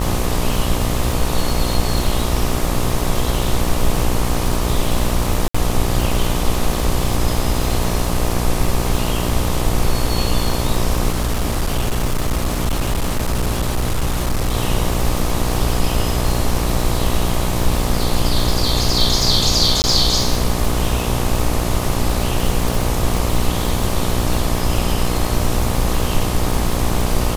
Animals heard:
Black-throated Green Warbler, Ovenbird, Red-eyed Vireo